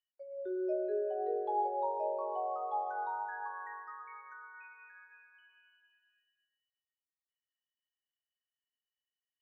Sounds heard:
mallet percussion, percussion, musical instrument, music